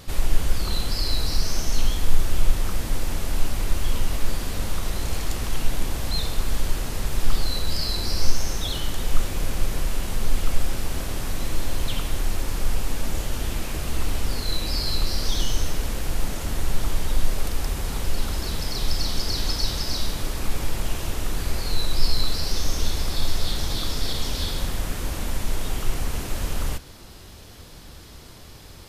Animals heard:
Black-throated Blue Warbler, Blue-headed Vireo, Ovenbird